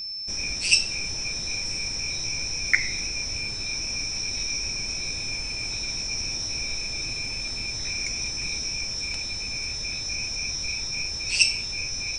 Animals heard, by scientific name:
Dendropsophus minutus, Pithecopus azureus